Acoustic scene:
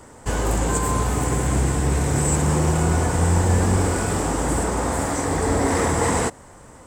street